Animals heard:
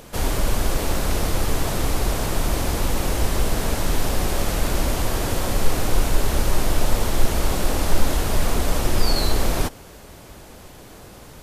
Black-throated Blue Warbler